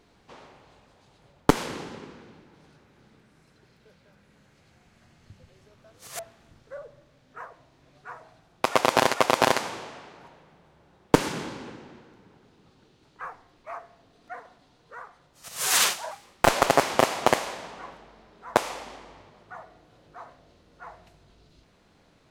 fireworks firecrackers close nice fizzle and pops various with dog barking
close, firecrackers, fireworks, pop, fizzle